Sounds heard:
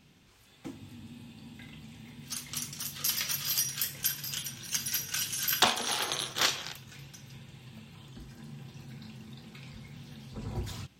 keychain, running water